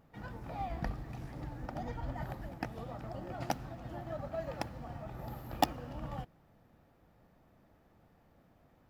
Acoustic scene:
park